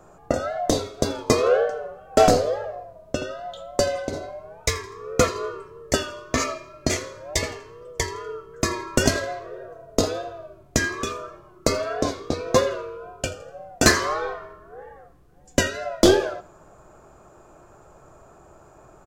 Two stainless steel bowls of different sizes were partially filled with water and knocked around to produce watery, springy, boingy sounds. Recorded in stereo using a Zoom H2 digital recorder. The sounds have been reversed in this file.